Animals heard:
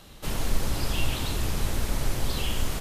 Red-eyed Vireo